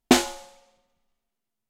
Ludwig Snare Drum Rim Shot
Snare, Ludwig, Drum, Shot, Rim